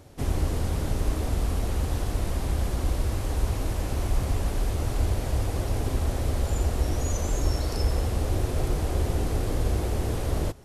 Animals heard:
Brown Creeper